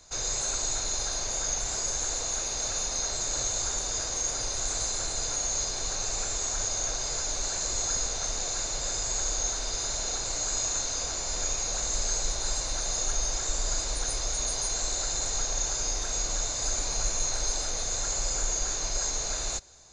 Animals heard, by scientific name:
Leptodactylus notoaktites